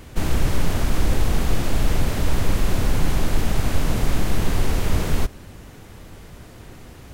berechnet mit MAGIX Samplitude 10
brown, HQ, noise